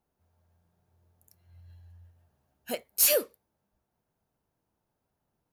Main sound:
sneeze